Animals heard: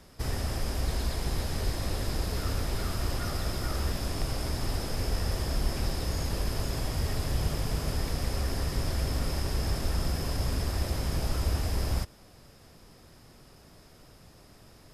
American Crow